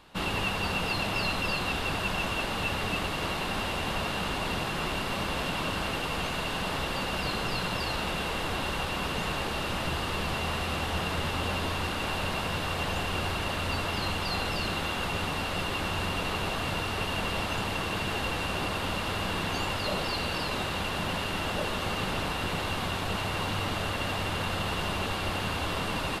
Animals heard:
Cabanis's Ground-Sparrow